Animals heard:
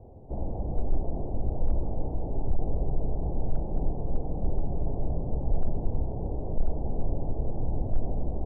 Hermit Thrush